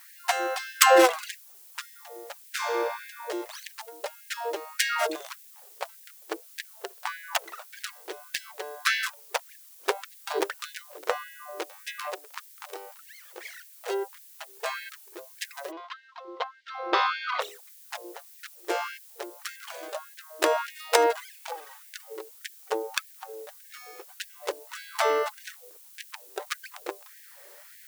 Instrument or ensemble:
acoustic guitar